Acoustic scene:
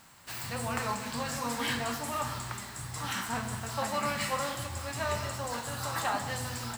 cafe